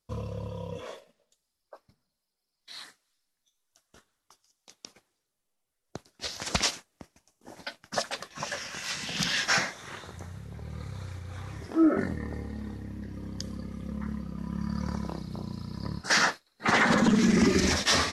a bear vocalization , real life recording